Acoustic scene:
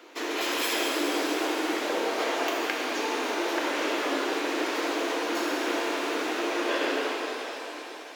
restaurant